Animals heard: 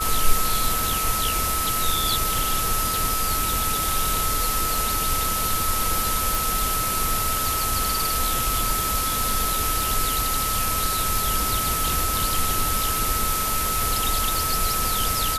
Eurasian Skylark, Warbling White-eye